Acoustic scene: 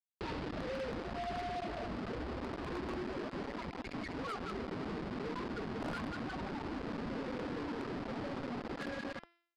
residential area